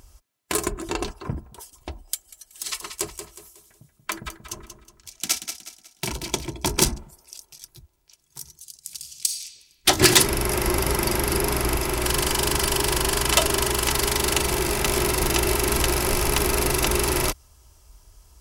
Projectionist and his Analog Movie Projector
analog, cinema, cinematography, effect, fx, movie-projector, projectionist, sfx, sound-design, sound-effect